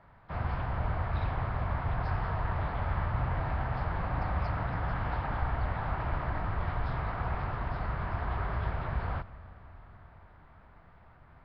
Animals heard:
American Goldfinch, Common Grackle